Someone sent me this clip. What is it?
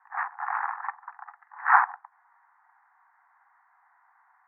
Shake, Pepples, Erratic Fast Shuffle
Foley for a bug scurrying along rocks in a glass tank. Fast, erratic hunting shuffling in the pebbles. Made by shaking a plastic jar of almonds.
sound, jar, nuts, falling, shuffle, bug, terrarium